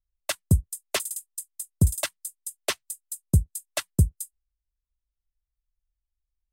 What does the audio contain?
Hip-Hop Drum Loop - 138bpm
Hip-hop drum loop at 138bpm
clap, drum, drum-loop, drums, hat, hip-hop, hip-hop-drums, loop, percussion, rap